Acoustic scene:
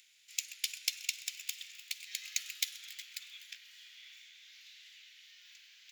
crowded indoor